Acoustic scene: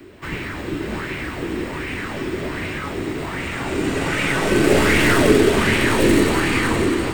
street